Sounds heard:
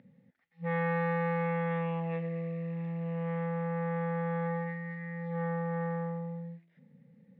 wind instrument and woodwind instrument, musical instrument, music